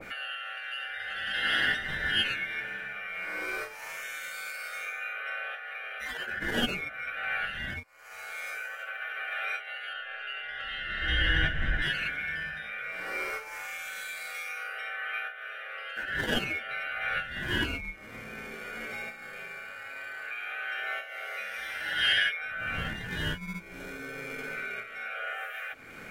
Bells echoing in the dark recesses of a sticky ear cavern.